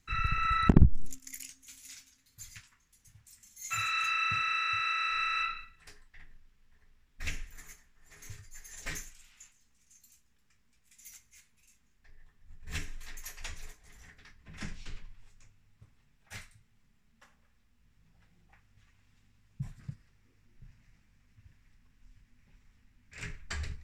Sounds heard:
bell ringing, door open close, keychain